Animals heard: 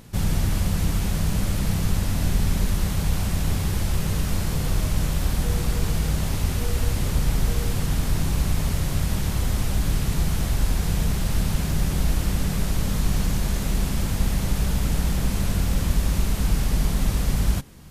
Mourning Dove